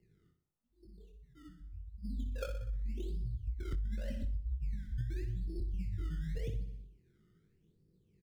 Space Bubbles 2
Heavily processed VST synth sounds using various filters, delays, flangers, chorus and reverb.
Alien, Bubbles, Outer-Space, SciFi, Space, Spaceship, VST, Whip